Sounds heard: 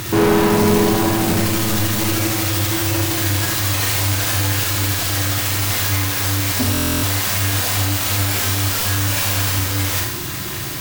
guitar, plucked string instrument, musical instrument, music